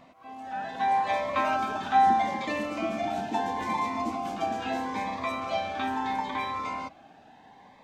Harp player from Peru playing a popular tune before starting the parade at the Berlin Carnival of Cultures May 2010(Karneval der Kulturen). Zoom H2